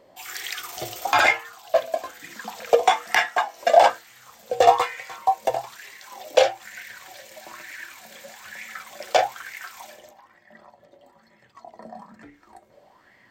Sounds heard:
cutlery dishes, running water